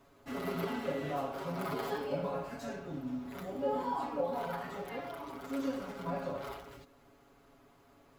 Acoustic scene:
cafe